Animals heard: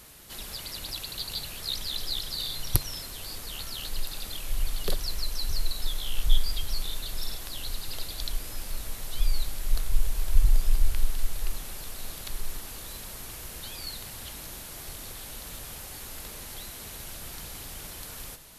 Eurasian Skylark, Hawaii Amakihi